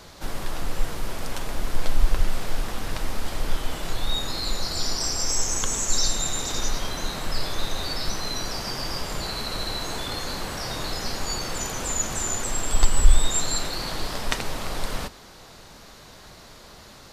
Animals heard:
Black-throated Blue Warbler, Golden-crowned Kinglet, Northern Parula, Winter Wren